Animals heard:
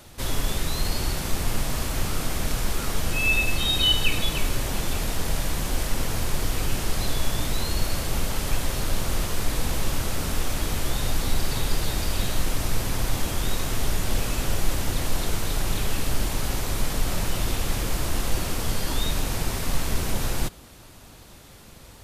American Crow, Eastern Wood pewee, Hermit Thrush, Ovenbird